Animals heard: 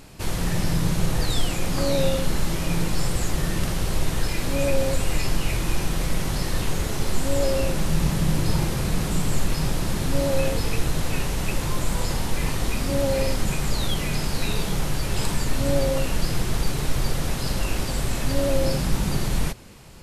Rufous-collared Sparrow, unidentified bird